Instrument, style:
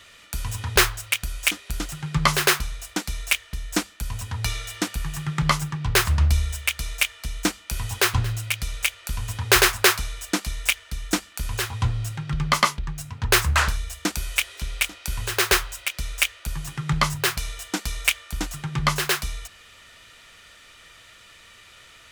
drum kit, latin